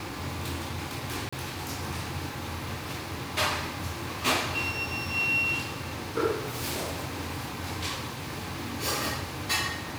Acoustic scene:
restaurant